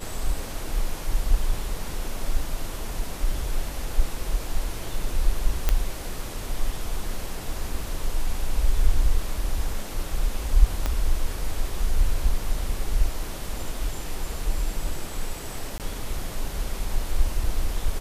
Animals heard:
Golden-crowned Kinglet